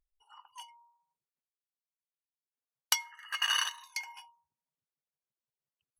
Eating soup
eat, soup, spoon